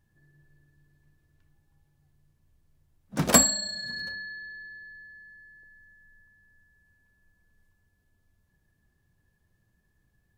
cash register old antique open close drawer with bell ring various combinations
antique, bell, cash, close, drawer, old, open, register, ring